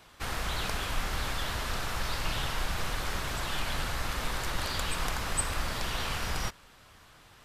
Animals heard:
Black-throated Green Warbler, Red-eyed Vireo, Unknown